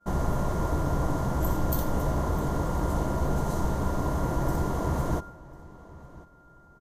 As a background you hear some urban noise and the pumping station located just behind the apartment-building that I live in. There they keep the pressure on our drinking-water. A scooter approaches and holds still in front of the building. It's the pizza-boy and he's going to deliver my Lasagna. I ordered it because I was hungry but also because then I knew that this typical sound would appear and there would be enough time to get my Edirol-R09 in it's right position to record this sound. You hear that most irritating doorbell of mine. I open the door and wait till the pizza-boy has reached my door. He hands me the Lasagna, me him the cash. I get back into enter my apartment, closing the door, meanwhile he's leaving on his scooter, fading away in the distance.